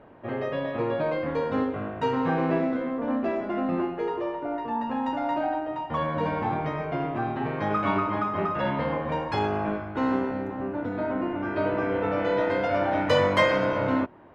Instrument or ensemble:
solo piano